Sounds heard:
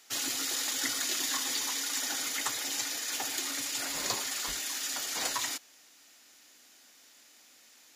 running water